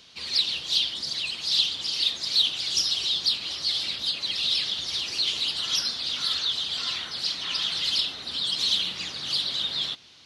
best bird spot ever
Birds in urban background
bird, singingbirdsongbird